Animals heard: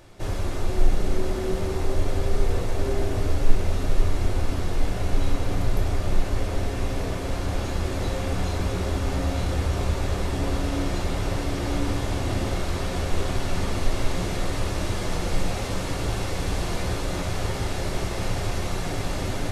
American Robin